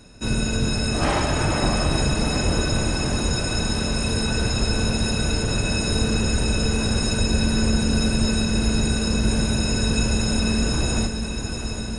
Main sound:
ship or boat